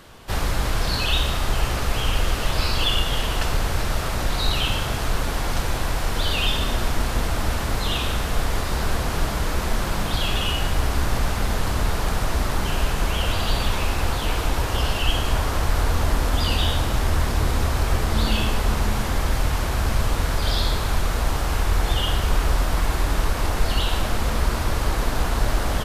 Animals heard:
Red-eyed Vireo, Scarlet Tanager